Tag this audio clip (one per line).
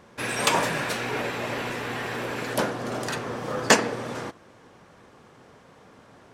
barista
cappucino
coffee
espresso
shop